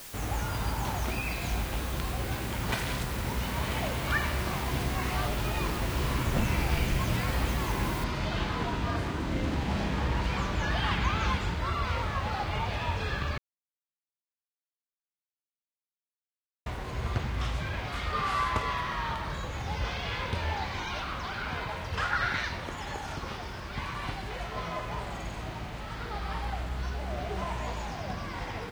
playground urban park square day camp with children playing distant traffic and nearby tram passing with rumble by sometimes Amsterdam
Amsterdam, children, day, park, playground, playing, square, urban